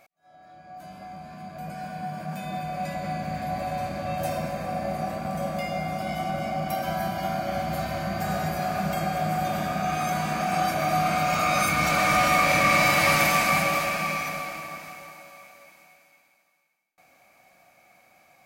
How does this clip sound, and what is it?
Scary Hits & Risers 004
scary, freaky, sounddesign, movie, riser, sound, fx, hit, hollywood, effect, cluster, soundeffect, horror